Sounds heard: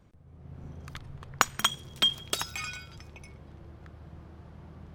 shatter, crushing, glass